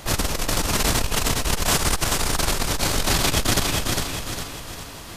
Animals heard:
Red-eyed Vireo